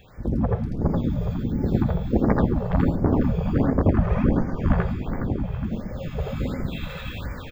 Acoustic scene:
residential area